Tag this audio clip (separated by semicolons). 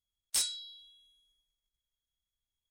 samurai; Japanese; Japan; blade